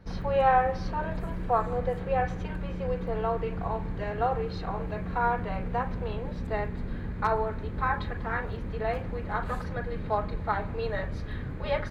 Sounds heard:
boat and water vehicle, vehicle